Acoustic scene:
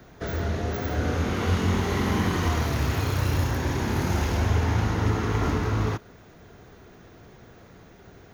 street